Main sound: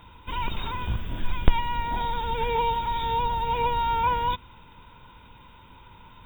mosquito